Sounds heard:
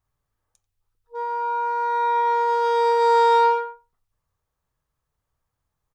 wind instrument and woodwind instrument, musical instrument, music